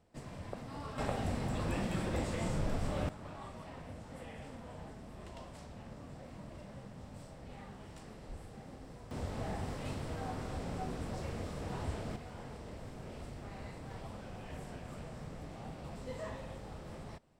Oxford covered market ambience
A short extract from a longer recording made in Oxford's covered market on 6th May 2014. Passers-by talking, items being moved about, coins.
field, market, oxford, shops